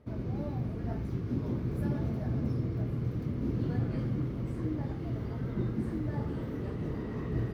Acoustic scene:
subway